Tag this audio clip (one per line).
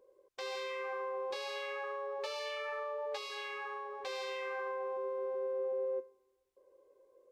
blackout
movie
film
video
game
video-game
animation